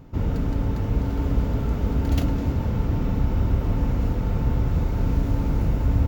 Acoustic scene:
bus